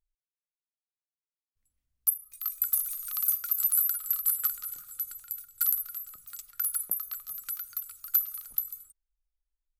TEC9 Cart Montage
Lots of empty Rifle cartridges being dropped on concrete, originally used as SFX for spent cartridges dropping out a pair of machine guns. It's been sweetened up jangling a bunch of keys put low down in the mix to give it some extra zing.
shell, spent, case, casing, cartridge, rifle, empty, 9mm